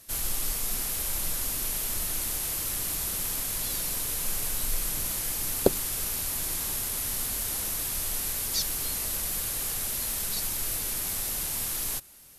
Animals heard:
Hawaii Amakihi